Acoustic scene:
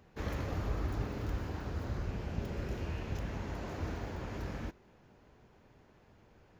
residential area